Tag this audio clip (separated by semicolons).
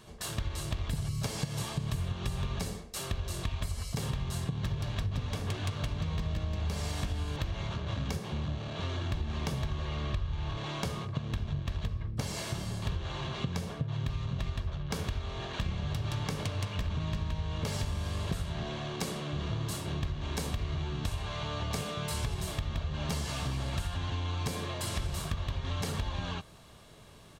Backing; Heavy; Rock; Metal; Rhythm; Guitar; Drums; Hard; Music; 120; Bass; Loop; BPM